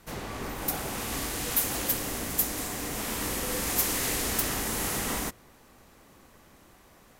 SOLA Optical / Carl Zeiss Vision - Lonsdale, Adelaide South Australia.
This is the sound of a lens moulding production line. The pneumatic sounds are part of the automation.